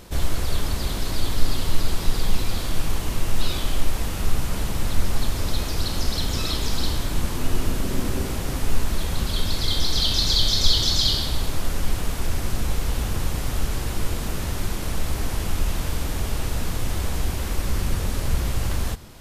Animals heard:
Ovenbird, Yellow-bellied Sapsucker